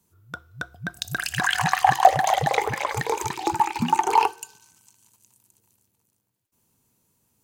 pouring in some wine